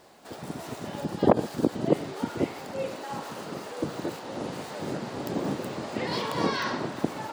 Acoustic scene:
residential area